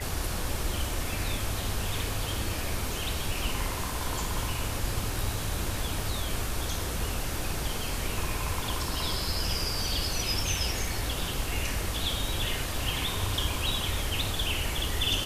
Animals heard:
Black-headed Grosbeak, Hermit Warbler, Orange-crowned Warbler